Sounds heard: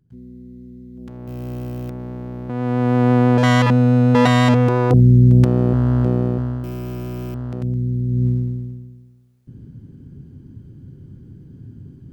keyboard (musical), musical instrument, music